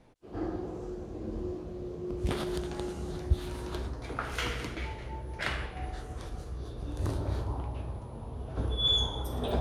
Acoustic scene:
elevator